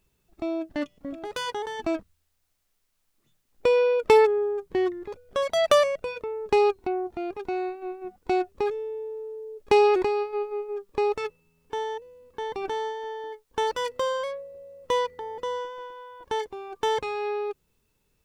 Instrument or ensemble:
acoustic guitar